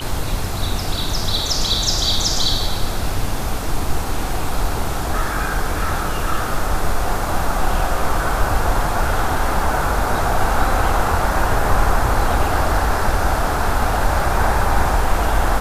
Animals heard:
American Crow, Ovenbird